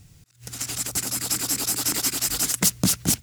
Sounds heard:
writing, domestic sounds and home sounds